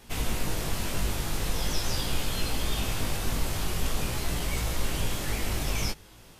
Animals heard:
Chestnut-sided Warbler, Rose-breasted Grosbeak, Veery